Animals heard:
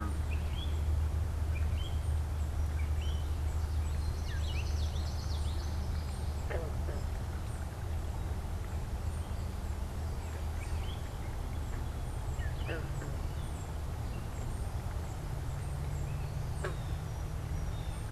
Blue Jay, Common Yellowthroat, Gray Catbird, unidentified bird